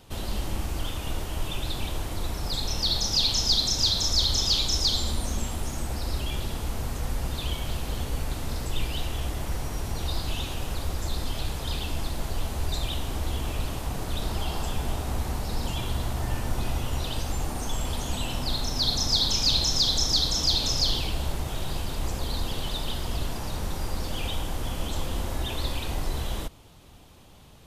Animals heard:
Blackburnian Warbler, Ovenbird, Red-eyed Vireo